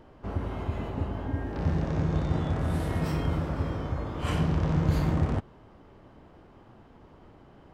Decayed Breath
Sound design for short film on decay theme. Dark synth/laughs/breaths.
breath, Dark-synth, laughs